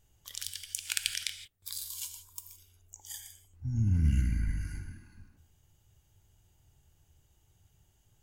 Candy Bar Crunch
Me unwrapping a candy bar and enjoying it! Effects: noise reduction, vol. envelope, and pitch bend reduction. Recorded on Conexant Smart Audio with AT2020 mic, processed on Audacity.
snack, treat, yummy, snacking, satisfied, hungry, candy-bar